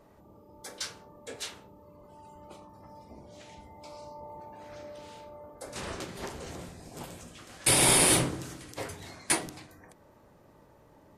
Otis elevator and malfunction door.